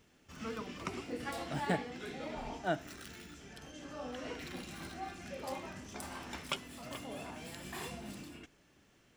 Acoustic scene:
restaurant